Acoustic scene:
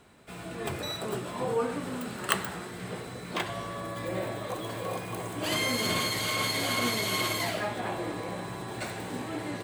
restaurant